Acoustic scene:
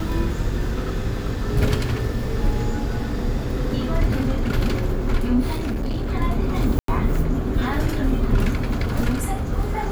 bus